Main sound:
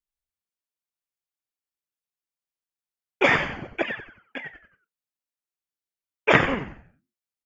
cough